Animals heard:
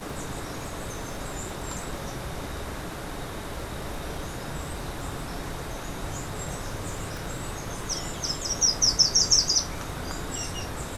Slate-throated Redstart, Steely-vented Hummingbird